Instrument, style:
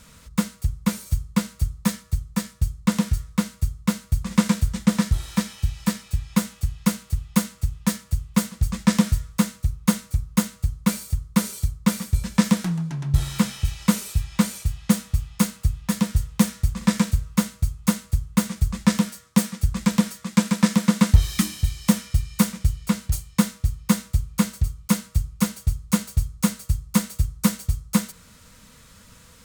drum kit, rock